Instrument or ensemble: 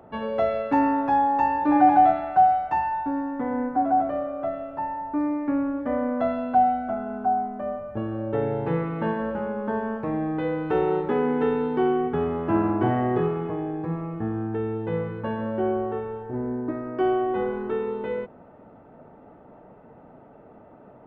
solo piano